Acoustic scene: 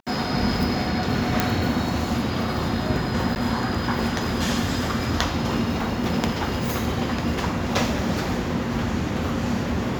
subway station